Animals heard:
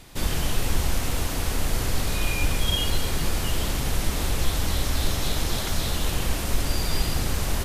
Black-throated Green Warbler, Hermit Thrush, Ovenbird